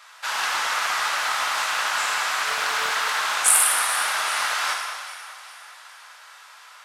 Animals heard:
White-eared Ground-Sparrow